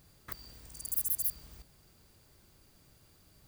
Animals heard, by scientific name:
Albarracinia zapaterii